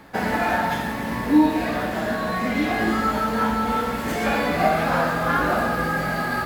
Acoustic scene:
crowded indoor